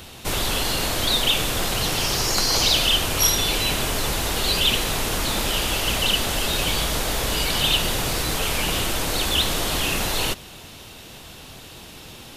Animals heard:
Chestnut-sided Warbler, Hairy Woodpecker, Red-eyed Vireo